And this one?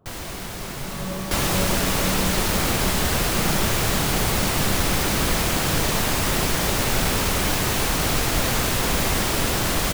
Peaceful Drone
Drone created from a recording of my playing ukulele. Used Paulstretch, Echo, and Pitch Change.